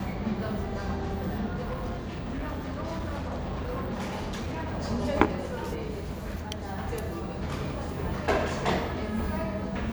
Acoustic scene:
cafe